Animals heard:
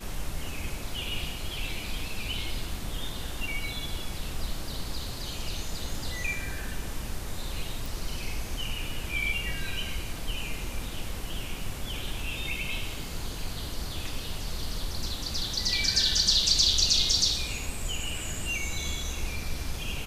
American Robin, Black-and-white Warbler, Black-throated Blue Warbler, Ovenbird, Pine Warbler, Scarlet Tanager, Wood Thrush